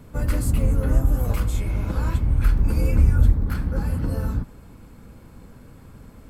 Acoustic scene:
car